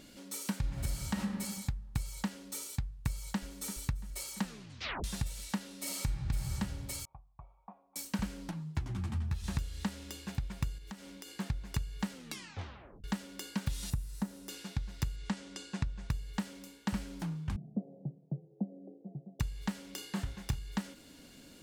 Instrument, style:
drum kit, jazz